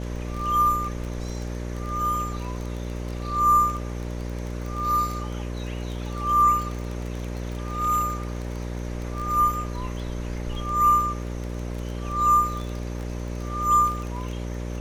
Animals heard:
Gray-backed Camaroptera, Tropical Boubou